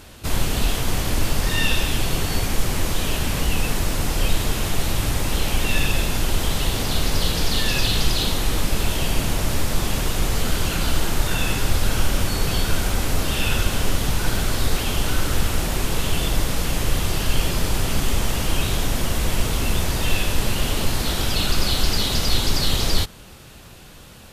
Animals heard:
American Crow, Black-throated Green Warbler, Blue Jay, Ovenbird, Red-eyed Vireo